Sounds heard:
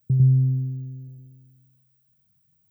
piano, keyboard (musical), musical instrument, music